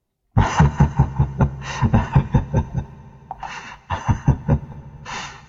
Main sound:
laughter